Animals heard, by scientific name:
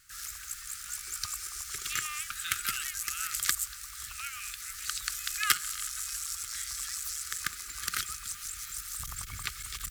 Poecilimon affinis